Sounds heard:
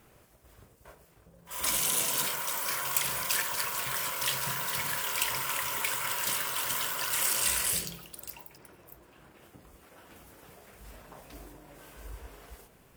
footsteps, running water